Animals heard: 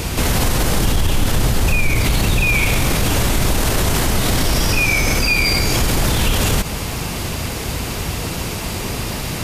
Black-throated Green Warbler, Red-eyed Vireo, Tufted Titmouse